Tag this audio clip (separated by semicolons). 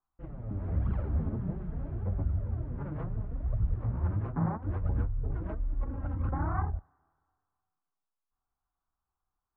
effect; experiment; film; fx; soundesing; suspense; tense; thrill; transformers